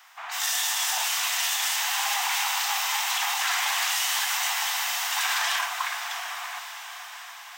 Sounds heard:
microwave, running water